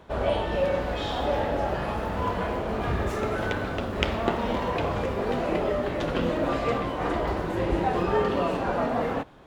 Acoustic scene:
crowded indoor